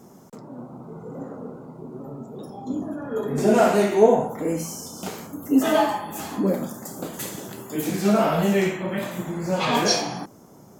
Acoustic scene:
elevator